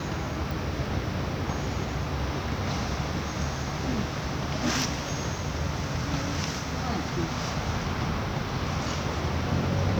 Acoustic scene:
residential area